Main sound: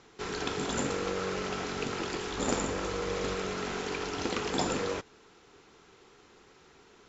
pump